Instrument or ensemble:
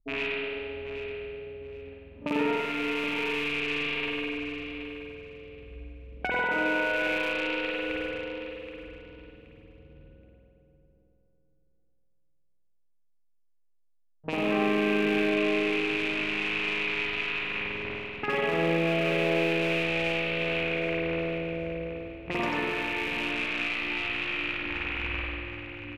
electric guitar